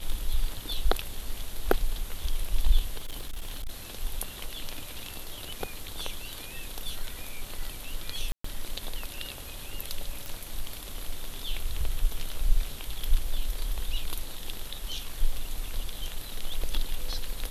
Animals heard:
Hawaii Amakihi, Red-billed Leiothrix